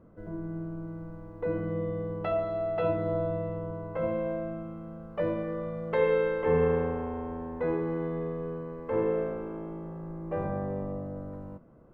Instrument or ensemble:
solo piano